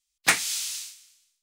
Simulated bus-brake sound, modeled after International brake sound, inside of bus
Made in FL Studio
air-brake, diesel, parking-brake, pressure, air, bus